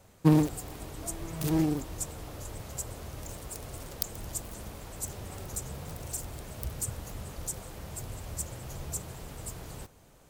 This is mono recording of a bumblebee flying from one flower to another, doing his/her regular daily job.